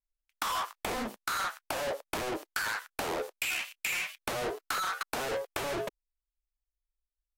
Kick 65 - 128. These 64 kicks are created with the help of the granulizer in FL Studio, automation of several parameters and randomized filter cutoff. The result was processed with the FL Blood distortion. Note that these kicks only comes from ONE sample. The automation does the rest. I uploaded them in bundles to minimize the stress for me to write down a good description.
bassdrum, crazy, distortion, filter, hardcore, hardstyle, mad, raw, resonance, timestretch